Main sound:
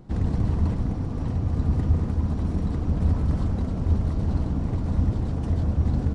airplane